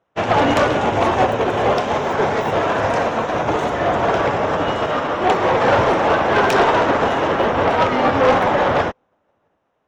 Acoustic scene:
crowded indoor